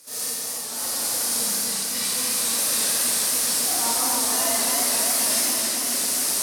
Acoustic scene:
restaurant